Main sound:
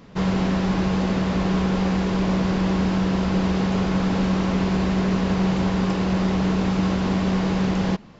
pump